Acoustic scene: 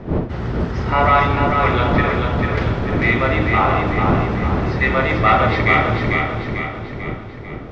residential area